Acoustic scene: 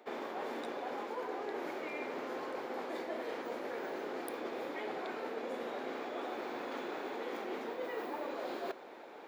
subway station